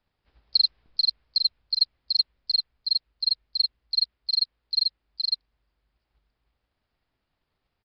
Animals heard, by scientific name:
Gryllus bimaculatus